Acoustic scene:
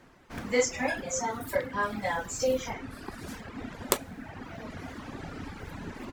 subway station